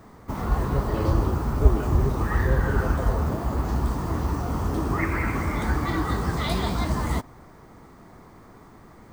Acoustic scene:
park